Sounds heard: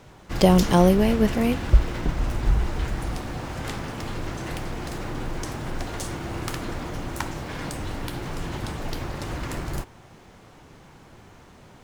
rain, water